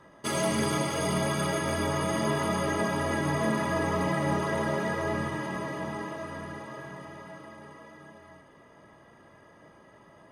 Deep and dark dramatic pad with alot of disonances. More of a scifi flavour in this due to all the bells rising.